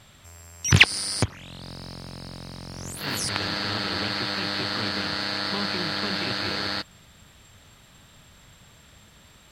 Radio Noises & Blips
some "natural" and due to hardware used radio interferences
interferences, radio